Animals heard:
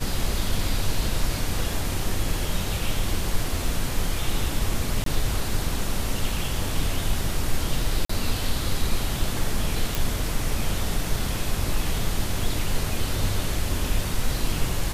Red-eyed Vireo